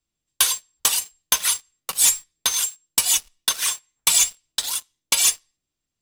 Rubbing two knives together to simulate sharpening a knife with a sharpening steel, slightly faster.Recorded with Rode NTG-2 mic into Zoom H4 recorder.
foley, kitchen, knife, ring, scrape, sharpen, sharpening, slice, steel